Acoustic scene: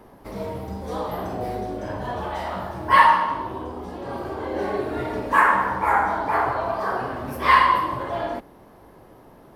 crowded indoor